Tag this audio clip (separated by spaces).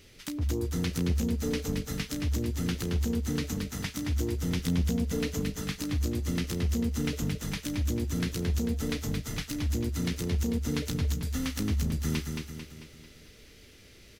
audio-library background-music download-background-music download-free-music download-music electronic-music free-music free-music-download free-music-to-use free-vlogging-music loops music music-for-videos music-for-vlog music-loops prism sbt syntheticbiocybertechnology vlog vlogger-music vlogging-music vlog-music